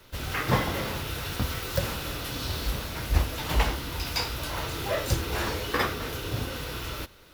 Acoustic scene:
restaurant